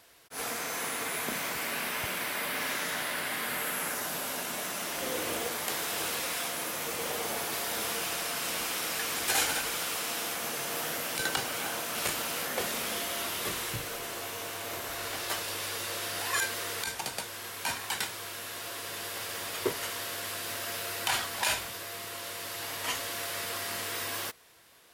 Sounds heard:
cutlery dishes, vacuum cleaner